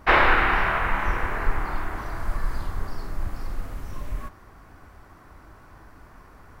clap at saltdean tunnel 7
Clapping in echoey spots to map the reverb. This means you can use it make your own convolution reverbs